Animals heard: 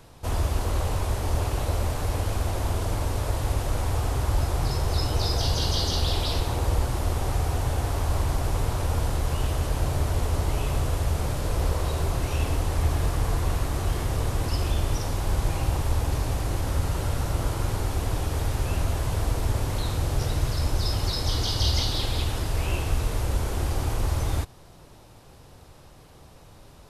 American Goldfinch, Eastern Phoebe, Great Crested Flycatcher, Northern Waterthrush